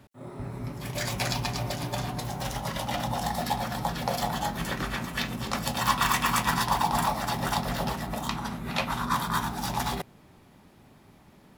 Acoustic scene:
restroom